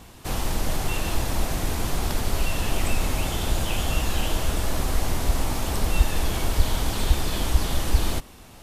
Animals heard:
Blue Jay, Ovenbird, Ruffed Grouse, Scarlet Tanager